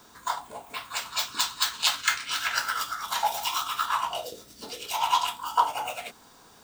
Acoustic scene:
restroom